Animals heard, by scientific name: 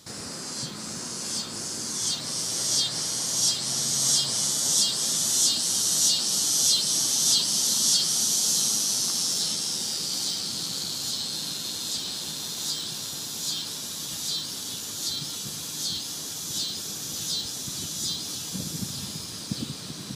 Neotibicen winnemanna